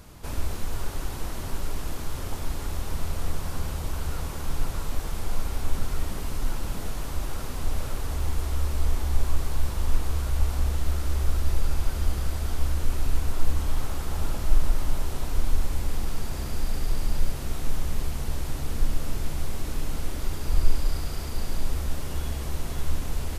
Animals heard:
Dark-eyed Junco, Hermit Thrush